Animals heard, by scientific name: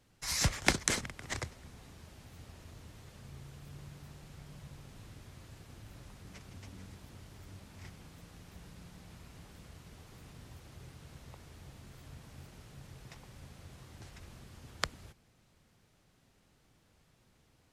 Tessellana tessellata